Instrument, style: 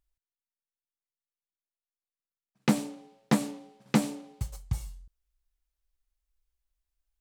drum kit, funk